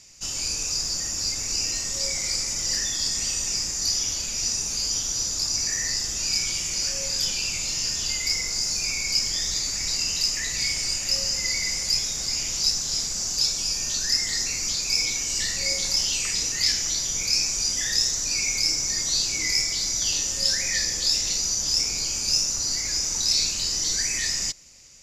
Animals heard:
Black-billed Thrush, Black-faced Antthrush, Plumbeous Antbird, Ruddy Quail-Dove, Screaming Piha, White-rumped Sirystes